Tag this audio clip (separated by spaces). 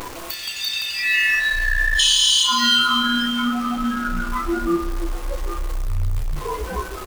fragments lumps music movie melody bits toolbox